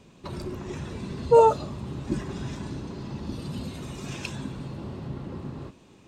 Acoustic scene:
car